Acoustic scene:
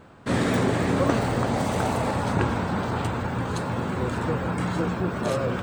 residential area